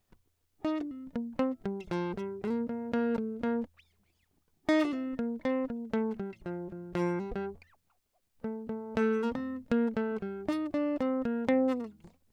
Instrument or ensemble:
acoustic guitar